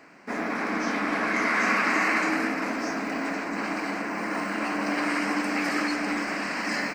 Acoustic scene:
bus